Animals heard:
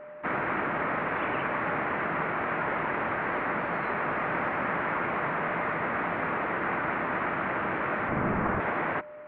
Black-throated Blue Warbler, Red-eyed Vireo